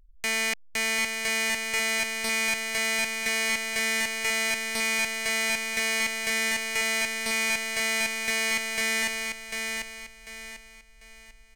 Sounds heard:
alarm